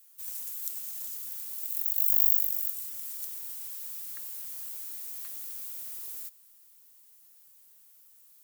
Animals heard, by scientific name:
Stenobothrus fischeri